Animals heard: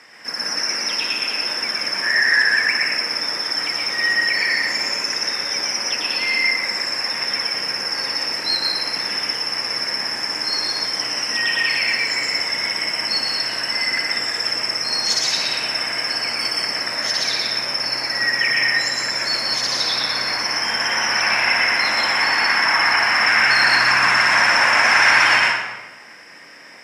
Rattling Cisticola, Red-backed Scrub-Robin